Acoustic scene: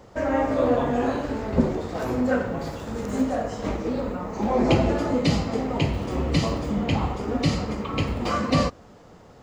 cafe